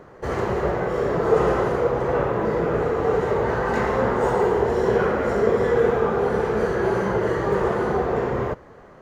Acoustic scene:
restaurant